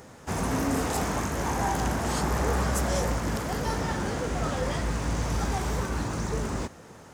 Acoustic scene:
residential area